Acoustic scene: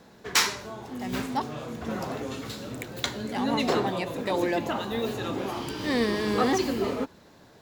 restaurant